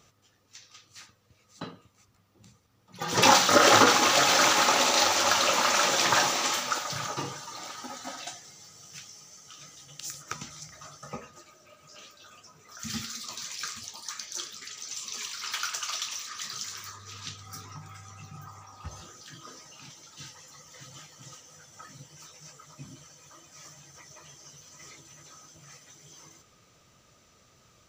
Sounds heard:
running water, toilet flushing